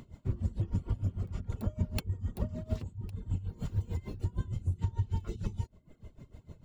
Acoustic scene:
car